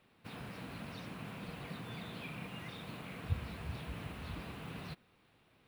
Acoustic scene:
park